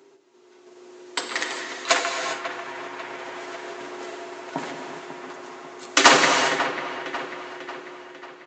open door knob, step out, close door
Open the door with a somewhat rattly knob, step out, and close the door behind you.
Hear all of my packs here.
close, door, doorknob, knob, open, shut, slam